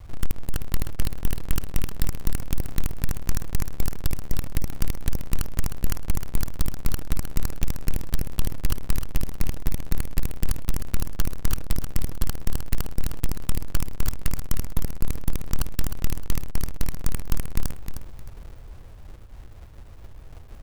So when I launched Audacity within Gentoo Linux, a strange ground loop occurred. However, adjusting the volume settings within alsamixer caused the ground loop to become different per volume settings. The higher the volume, the less noise is produced; the lower the volume, the more noise is produced.
Have fun, y'all!